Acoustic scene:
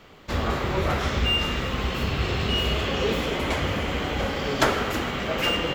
subway station